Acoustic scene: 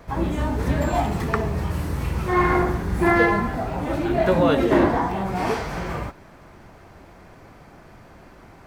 restaurant